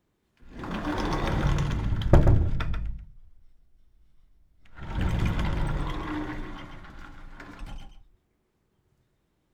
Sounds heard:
sliding door, door, domestic sounds and home sounds